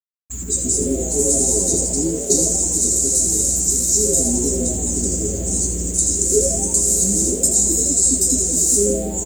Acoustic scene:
restaurant